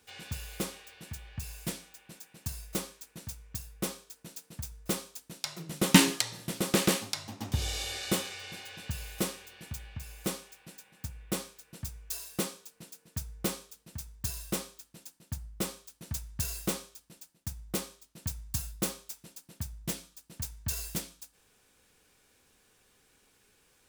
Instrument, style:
drum kit, funk